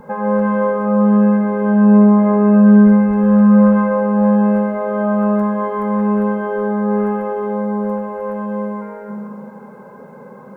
1.This sample is part of the "Padrones" sample pack. 2 minutes of pure ambient droning soundscape. This padrone is a bit more drone like than the other ones. Slow evolving melodies.